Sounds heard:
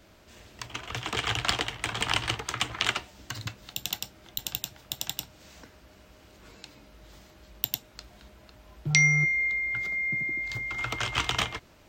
keyboard typing, phone ringing